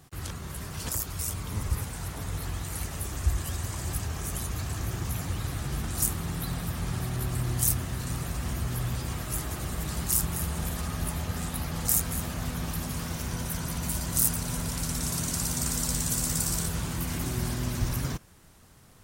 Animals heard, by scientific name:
Chorthippus brunneus